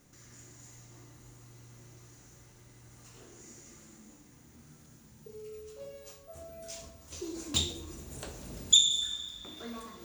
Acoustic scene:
elevator